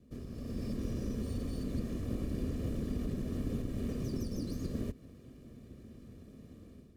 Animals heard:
Black-throated Green Warbler, Yellow Warbler